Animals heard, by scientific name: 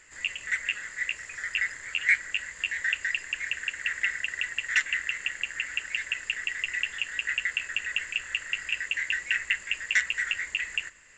Boana bischoffi, Sphaenorhynchus surdus